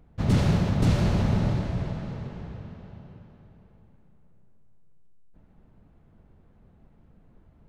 CringeScare 3hit fast
This is a modified version of "CringeScare" that includes an added boom, followed by 2 more. Has a more forceful feel to it than the original. There are 2 versions of this remix, this is the faster one. Requested by Cainmak.